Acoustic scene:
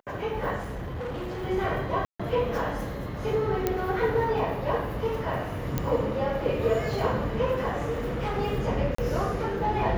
subway station